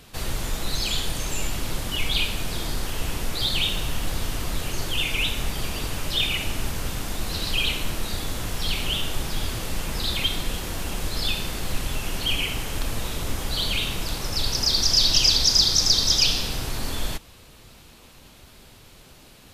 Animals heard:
Black-throated Green Warbler, Blackburnian Warbler, Blue-headed Vireo, Eastern Wood pewee, Ovenbird, Red-eyed Vireo